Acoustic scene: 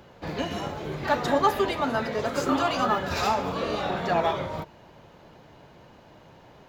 crowded indoor